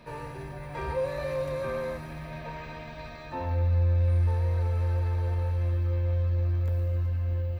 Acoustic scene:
car